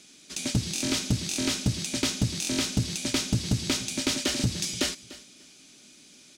Glitch Break
A breakbeat with a Glitchy Roll 162bpm. programed using Reason 3.0 and Cut using Recycle 2.1.
beat, 162bpm, gltch, loop, jungle, break, dnb, overused, amen